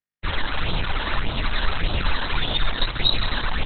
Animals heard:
Blackburnian Warbler, Winter Wren